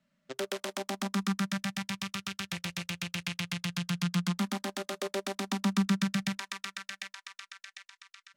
Happy Trance - Bass Chord Progression - 120bpm
Part of the Happy Trance pack ~ 120 Bpm
These is an original, rhythmatic, catchy bassline in 16ths, ready to be built looped & upon
bass, pluck, plucked, electronic, bassline, harmony, synthesized, arpeggiator, rhythm, 120bpm, music, EDM, 16th, melody, synth, progressive, catchy, 16ths, happy, original, fun, accompany, trance, progression, chord, synthwave, rhythmatic, pop, upbeat